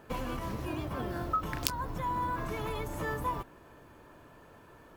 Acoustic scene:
car